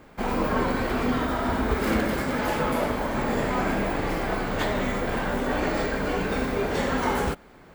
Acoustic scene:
cafe